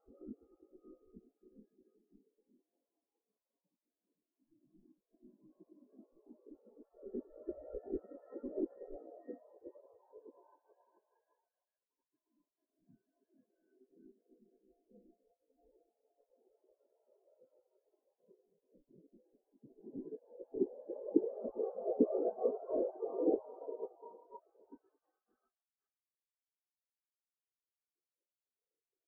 Holy In Paylem village (North Goa, India)
Celebrating Holi in the village Palyem (North Goa, India). Men came to pass with the drums through the village . All dance and rejoice the arrival of spring. Recorded on the Zoom H2.